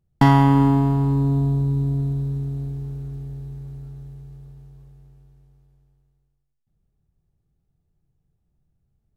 Sampling of my electro acoustic guitar Sherwood SH887 three octaves and five velocity levels
acoustic, multisample